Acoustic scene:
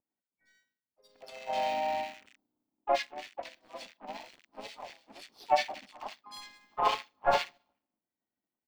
kitchen